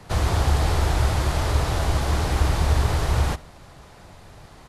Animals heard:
unidentified bird